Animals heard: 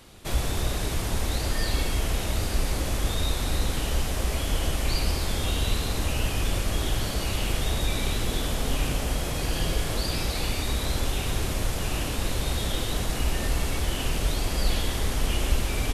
Eastern Wood-Pewee, unidentified bird